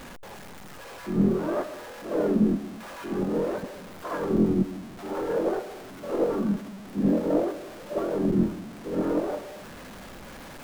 Just a little sound effect I did for my animation. I just used my voice and some editing skills in Adobe Audition CS6 and Audacity.